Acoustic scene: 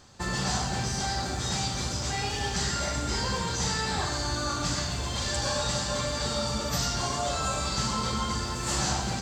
restaurant